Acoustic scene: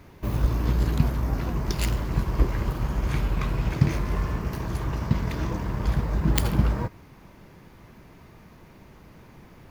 residential area